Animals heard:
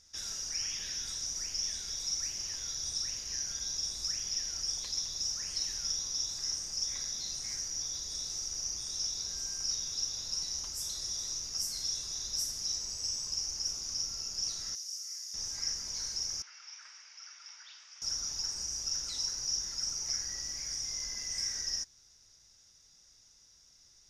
Ash-throated Gnateater, Black-faced Antthrush, Collared Trogon, Gray Antbird, Purple-throated Fruitcrow, Screaming Piha, Thrush-like Wren, unidentified bird